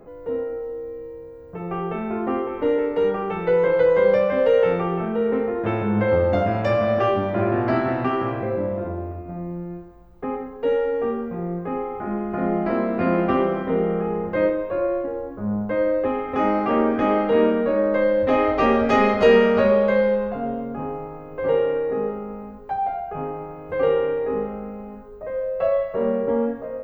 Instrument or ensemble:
solo piano